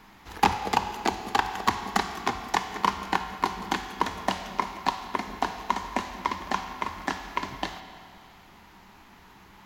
Hevonen ohi, kaviot / Horse passing by at a trot on asphalt, hooves clattering
Hevonen ravaa ohi asfaltilla, kavioiden kopsetta.
Paikka/Place: Suomi / Finland / Kitee, Sarvisaari
Aika/Date: 12.07.1982